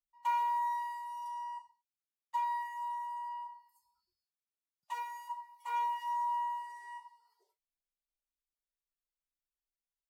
Elevator Sounds - Beeping Sound
Sound of an elevator beep